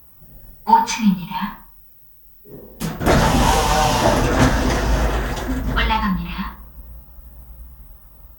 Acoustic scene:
elevator